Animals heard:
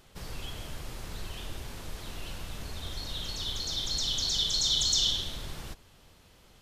Ovenbird, Red-eyed Vireo